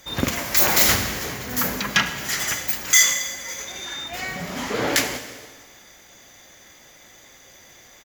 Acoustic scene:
restaurant